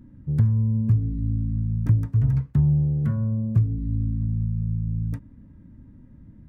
Jazz Bass A 2
jazz, music, jazzy